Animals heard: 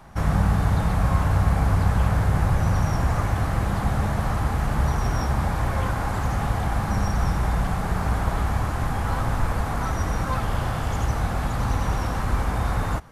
American Robin, Black-capped Chickadee, Red-winged Blackbird